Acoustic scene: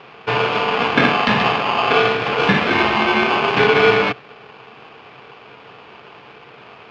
cafe